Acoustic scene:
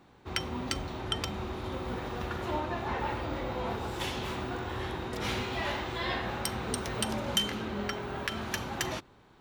restaurant